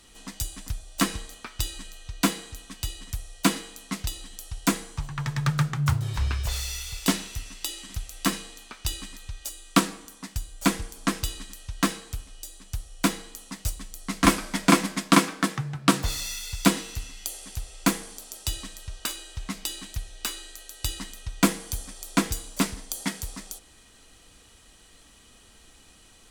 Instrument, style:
drum kit, funk